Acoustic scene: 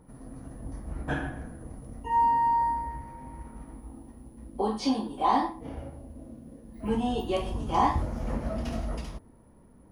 elevator